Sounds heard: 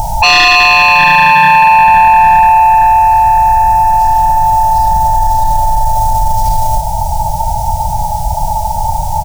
bell, doorbell, door, domestic sounds and home sounds, alarm